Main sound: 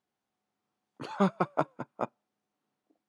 laughter